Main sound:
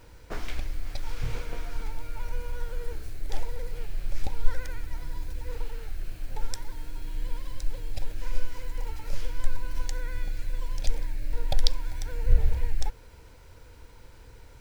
mosquito